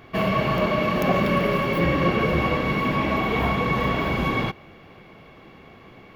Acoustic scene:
subway station